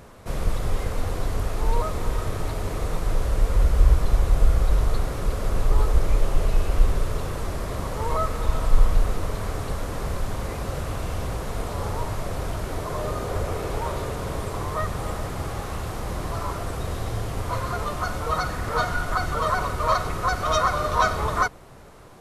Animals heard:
Canada Goose, Red-bellied Woodpecker, Red-winged Blackbird